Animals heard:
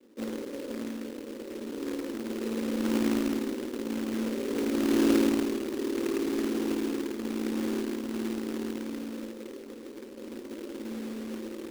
American Robin